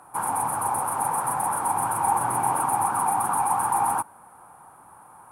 Cricket in tree 2, man with a dog
Recording of the Prague ambiance in the evening.
Recorded at night in august, on the Prague periphery. Crickets, cars, trams in distance, sirens, steps, man with a dog and calling him, barking dog.
Recroded with Sony stereo mic on HI-MD